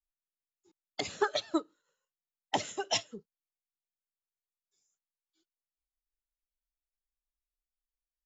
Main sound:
cough